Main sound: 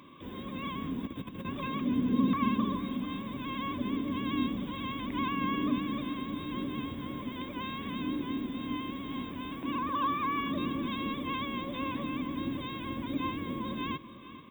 mosquito